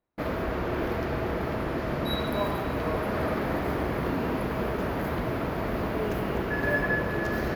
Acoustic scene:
subway station